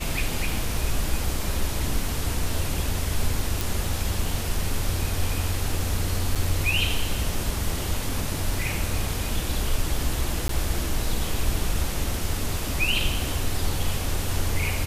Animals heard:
Great Crested Flycatcher